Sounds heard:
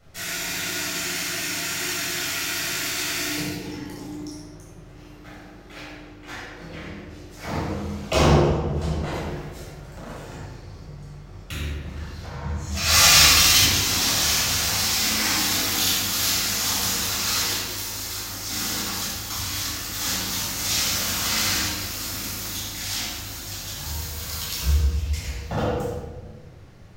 door open close, footsteps, running water